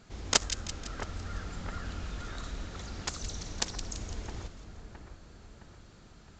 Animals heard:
American Crow, Eastern Wood-Pewee